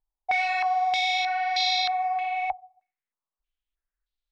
Live Dry Oddigy Guitar 11 OS
live, grit, bass, free, bitcrush, guitars, distorted